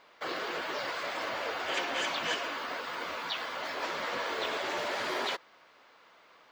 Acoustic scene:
park